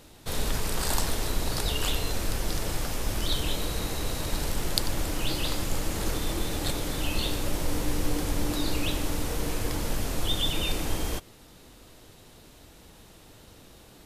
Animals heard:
Black-capped Chickadee, Red-eyed Vireo, Winter Wren